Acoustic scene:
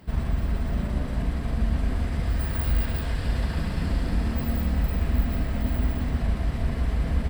car